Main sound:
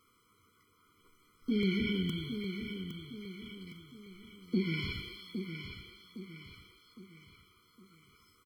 sigh